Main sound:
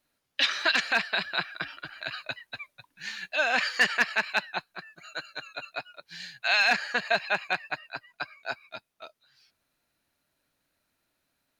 laughter